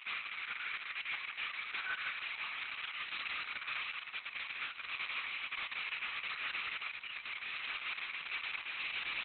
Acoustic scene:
residential area